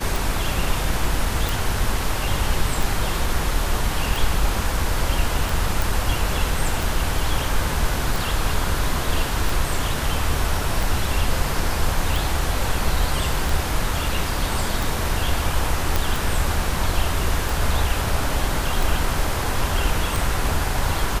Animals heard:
Red-eyed Vireo